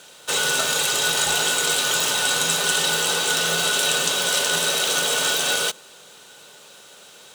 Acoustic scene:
restroom